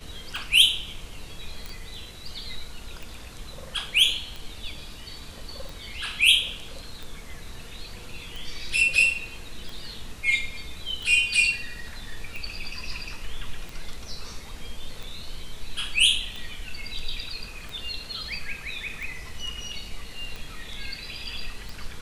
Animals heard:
Apapane, Iiwi